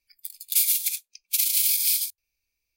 More moves with the Cabasa (percussion instrument with a wooden handle and metal beads that wrap around it on a metal band) that make this scraping sound when the handle is turned.
beads, instrument, shaker